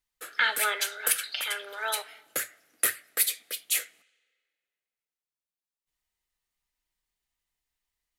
rock and roll made by my voice!
this rock and roll song is made by my voice! hope you guys like it!
roll, yay, yea, me, rock, sounds, voice, by